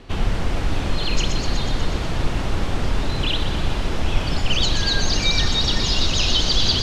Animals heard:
Hermit Thrush, Indigo Bunting, Red-eyed Vireo